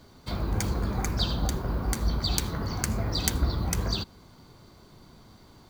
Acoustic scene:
park